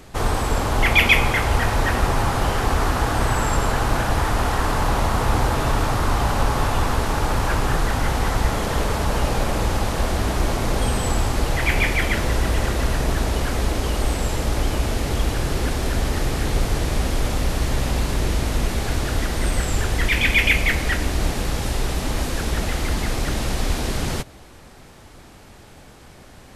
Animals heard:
American Robin